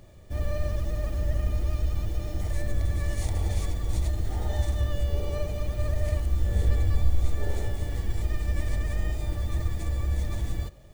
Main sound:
mosquito